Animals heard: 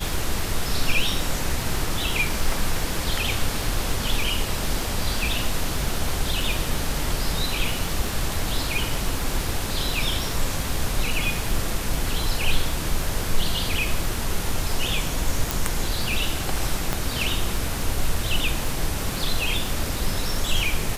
American Redstart, Black-and-white Warbler, Red-eyed Vireo